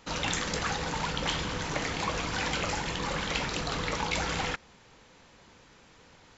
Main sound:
pump